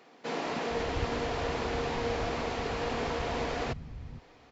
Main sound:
fan